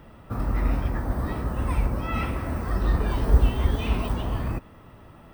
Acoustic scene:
park